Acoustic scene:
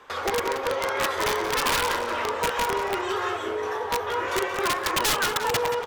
crowded indoor